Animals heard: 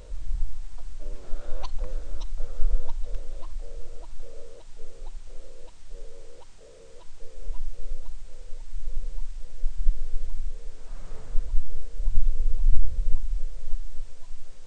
Hawaiian Petrel